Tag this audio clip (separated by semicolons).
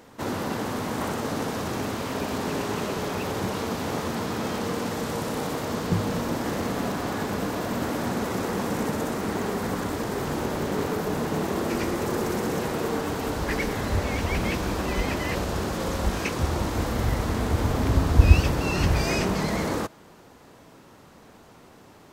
Omsk; Russia; athmosphere; noise; park; victory-park